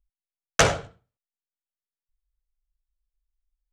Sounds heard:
gunshot and gunfire, explosion